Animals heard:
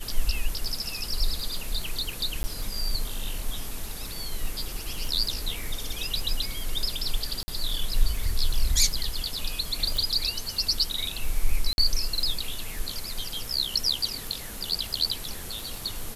Eurasian Skylark, Hawaii Amakihi, Red-billed Leiothrix